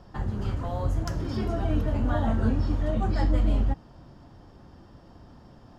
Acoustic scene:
bus